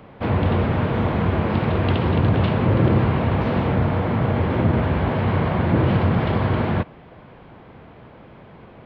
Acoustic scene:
bus